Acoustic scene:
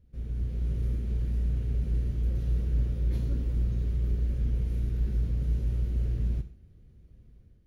subway station